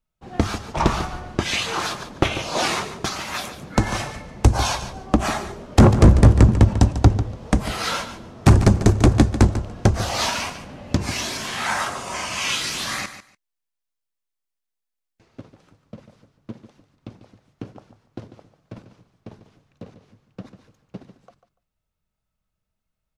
tcr sound scape hcfr marie nora
France, Pac, Soundscapes